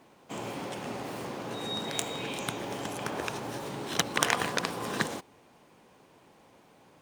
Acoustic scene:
subway station